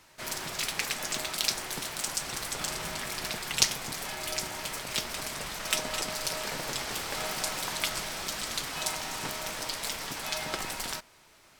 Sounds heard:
rain, water